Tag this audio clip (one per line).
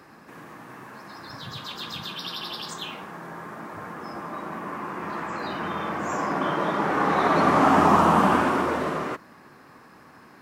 birds
car
city
city-ambience
neighbourhood
residential
suburb
suburban
suburbia
town
traffic